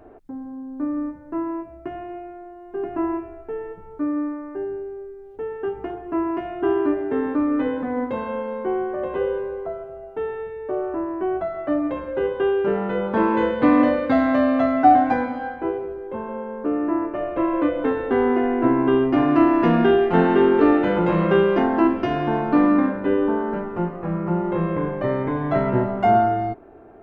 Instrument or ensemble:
solo piano